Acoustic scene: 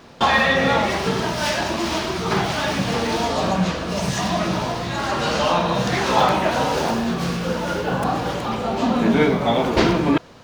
crowded indoor